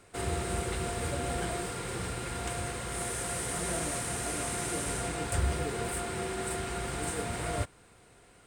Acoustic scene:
subway